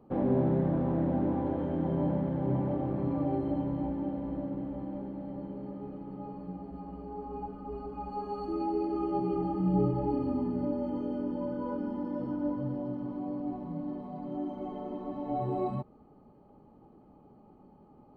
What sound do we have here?
This is a sound I created in Garage Band using a whistled tune and some synth sounds. Enjoy!